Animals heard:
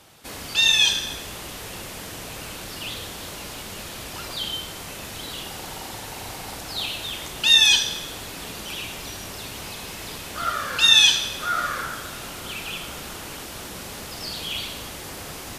American Crow, Blue Jay, Blue-headed Vireo, Northern Flicker, Ovenbird, Red-eyed Vireo